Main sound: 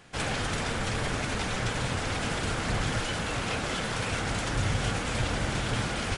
rain